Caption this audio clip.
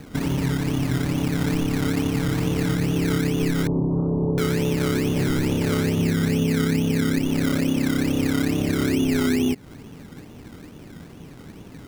Ocean water on the rocks of the Maine coast, with occasional seagulls in the background. A fishing boats passes from L to R starting at about 1:50.